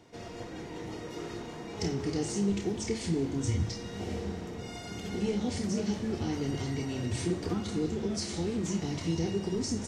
Prater 6 Karussell b
Recordings from "Prater" in vienna.
leisure-park, people, prater, field-recording, vienna